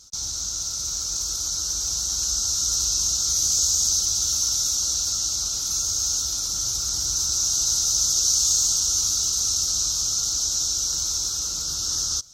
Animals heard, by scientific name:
Magicicada cassini